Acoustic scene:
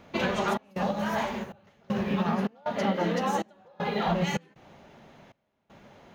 crowded indoor